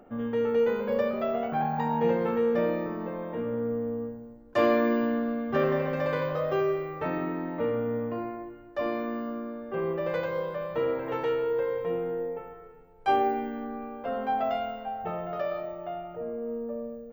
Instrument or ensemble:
solo piano